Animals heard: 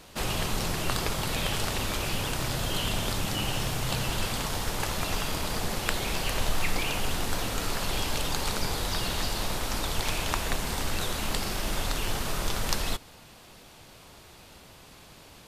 Scarlet Tanager